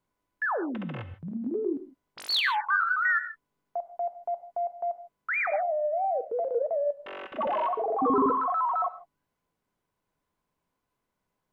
an emulation of R2D2 speaking. From a roland Juno 6 analogue synth. all oscillators switched off, I'm just playing back random notes adjusting the filters. No processing or fx, recorded in ableton live 7
6, analogue, beep, blip, computer, juno, language, r2d2, roland, star, synth, wars